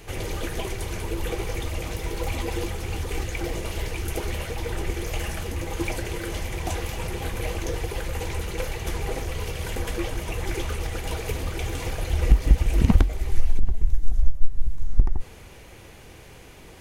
Sounds inside manhole cover
The sounds inside a manhole cover from Üsküdar İstanbul